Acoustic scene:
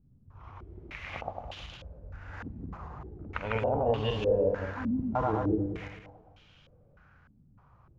park